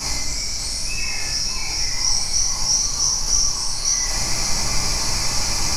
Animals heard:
Black-tailed Trogon, Hauxwell's Thrush, Paradise Tanager, Spot-winged Antshrike